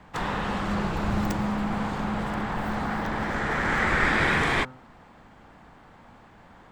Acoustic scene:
street